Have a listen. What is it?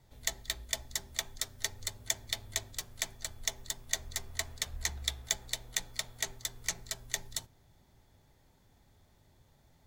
oven turn on beep
beeping sound from an old oven
oven, beeping, turn-on